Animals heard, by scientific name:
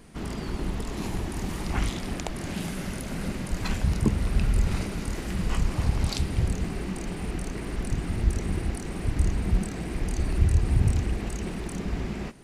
Stauroderus scalaris